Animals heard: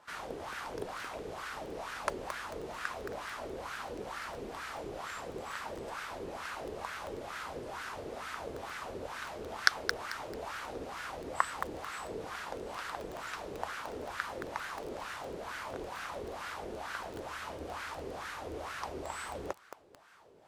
Golden-crowned Kinglet